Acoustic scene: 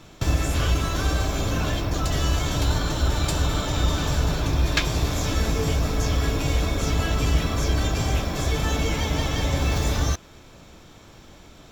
bus